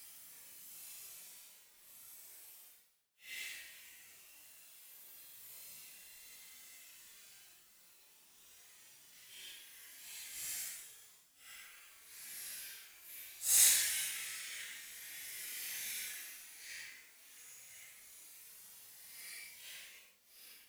swopping hard drives in a dell OptiPlex 755. I have them mounted such that I simply need remove the one I want and swop it with the main one.